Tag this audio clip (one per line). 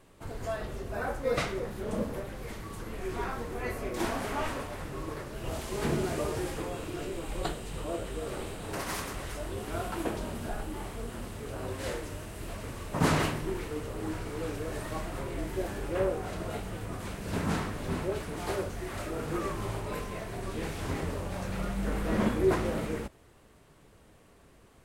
talking
people
chatting
market
buying